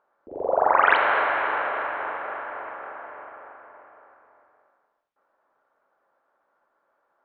uplift waterdrops effect with reverb